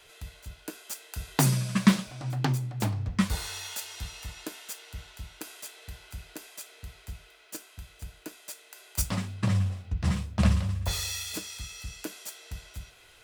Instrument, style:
drum kit, latin